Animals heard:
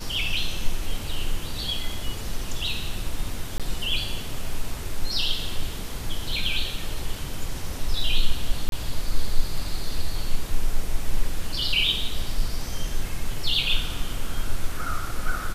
American Crow, Black-capped Chickadee, Black-throated Blue Warbler, Pine Warbler, Red-eyed Vireo, Scarlet Tanager, Wood Thrush